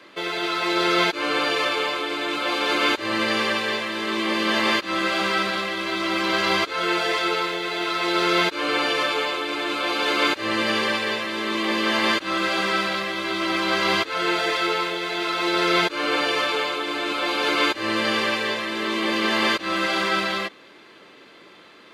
Sad Theme
Simple thing i made in FL studio, i'm a beginner.. would be lovely to get some tips :)
Sad, ending, Slow